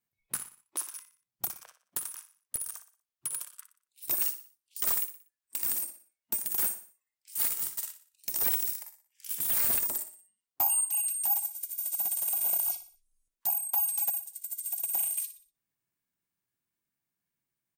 Noise removal and compressor applied. Sounds include:
- light, hollow coin dropped into a small bag of coins
- heavier coin dropped into a small bag of coins
- coin tossed on floor, leveling out
- coin tosses on floor, bouncing back
coins, money